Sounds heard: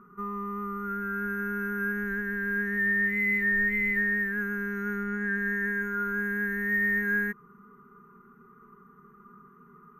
singing, human voice